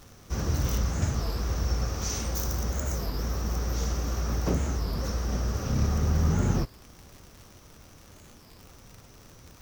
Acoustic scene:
bus